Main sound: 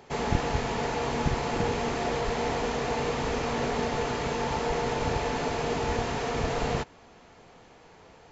fan